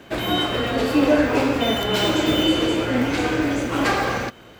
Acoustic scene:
subway station